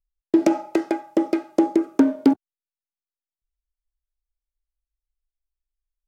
JV bongo loops for ya 1!
Recorded with various dynamic mic (mostly 421 and sm58 with no head basket)
bongo, congatronics, loops, samples, tribal, Unorthodox